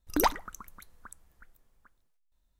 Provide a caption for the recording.
Just a water blub.
blub, water